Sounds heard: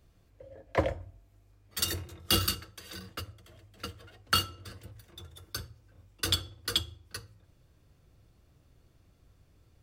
cutlery dishes